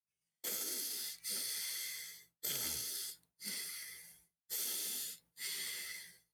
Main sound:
sniff